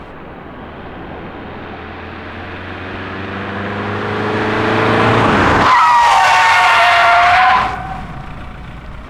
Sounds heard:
engine, car, motor vehicle (road), vehicle